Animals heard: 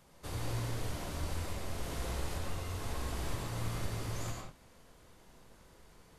Chestnut-capped Brushfinch